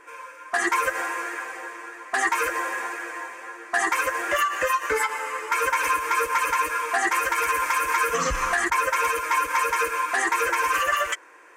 I Have my space hat on.i hope u have yours on too.Also it was recorded at 150Bpm.
space, voice